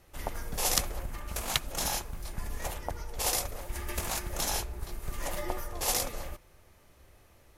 Sonic Postcard CEVL Group 3
CEVL, TCR